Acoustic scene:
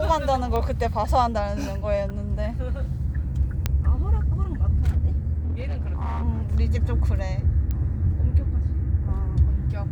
car